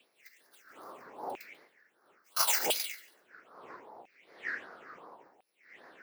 PASTA SPAGHETTI IN PENTOLA
classica scena intaliana dove si gettano gli spaghetti in pentola